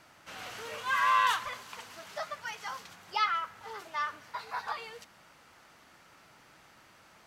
08092014 Torzym playing children
Fieldrecording made during field pilot reseach (Moving modernization
project conducted in the Department of Ethnology and Cultural
Anthropology at Adam Mickiewicz University in Poznan by Agata Stanisz and Waldemar Kuligowski). Playing children in the center of Torzym - on Warszawska St. (Lubusz). Recordist: Robert Rydzewski, editor: Agata Stanisz. Recoder: zoom h4n + shotgun
children, fieldrecording, lubusz, playing, poland, street, torzym